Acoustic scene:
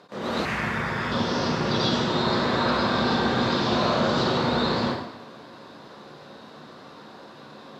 residential area